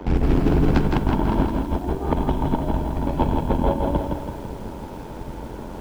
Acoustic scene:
subway